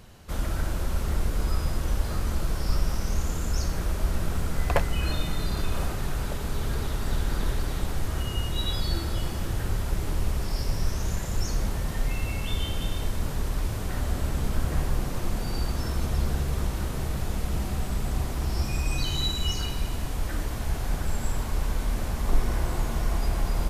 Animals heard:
Hermit Thrush, Northern Parula, Ovenbird